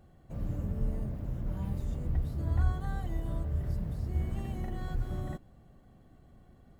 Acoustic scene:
car